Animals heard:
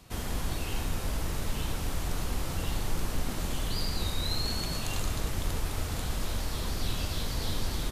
Eastern Wood pewee, Hermit Thrush, Ovenbird, Red-eyed Vireo